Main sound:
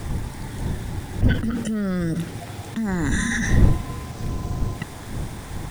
throat clearing